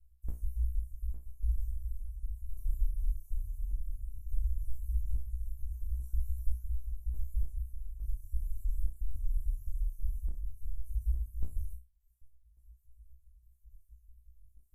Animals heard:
Golden-crowned Kinglet